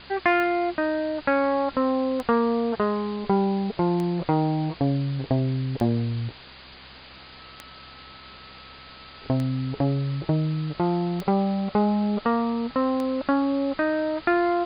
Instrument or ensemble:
electric guitar